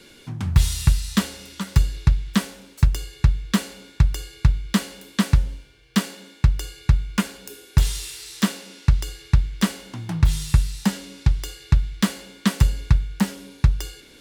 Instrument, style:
drum kit, rock